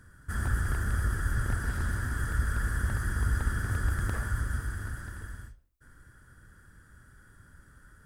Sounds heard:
fire